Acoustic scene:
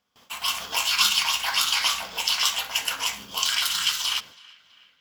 restroom